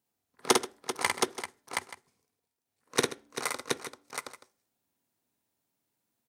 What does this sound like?
Using a stamper.
mail, seal, stamp